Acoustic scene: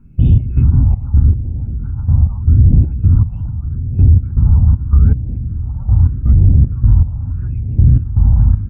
car